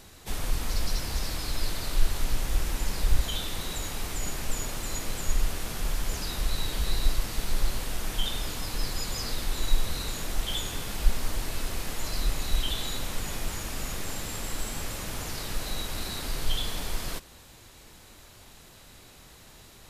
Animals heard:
Golden-crowned Kinglet, Mountain Chickadee, Red-breasted Nuthatch, Western Tanager, Yellow-rumped Warbler